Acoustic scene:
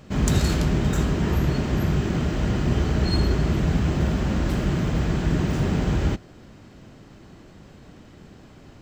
subway